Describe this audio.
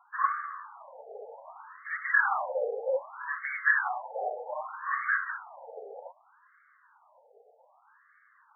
BC Ferries Ferry Horn + Announcements
I was on the ferry going back home and I wanted to record the ferries horn and the announcements. The ship blasts it's horn before leaving the dock and then does safety announcements afterwards. This is that recording. Enjoy.
Ambiance, Horn